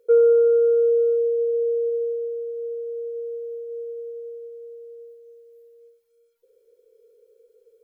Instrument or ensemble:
hand chimes